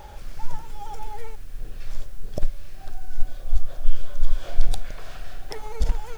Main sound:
mosquito